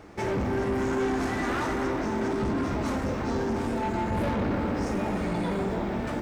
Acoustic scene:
cafe